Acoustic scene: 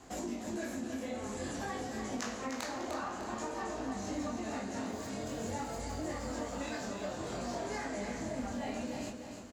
crowded indoor